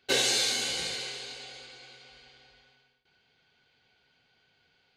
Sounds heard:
crash cymbal, cymbal, percussion, musical instrument, music